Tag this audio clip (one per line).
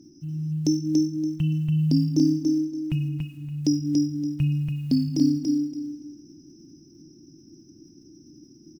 slow
cinematic
edit
loop
interesting
string
line
movie
bass
calm
sequence
film
snyth
outro
intimate
intro
bright